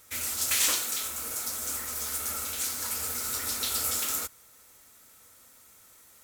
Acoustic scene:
restroom